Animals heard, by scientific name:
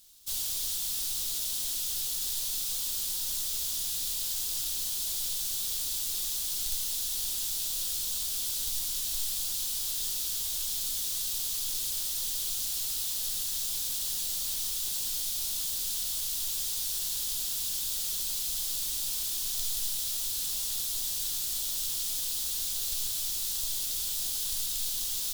Odontura stenoxypha